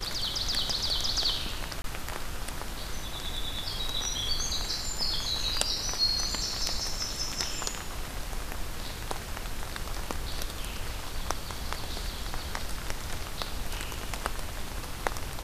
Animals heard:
Ovenbird, Pine Warbler, Scarlet Tanager, Winter Wren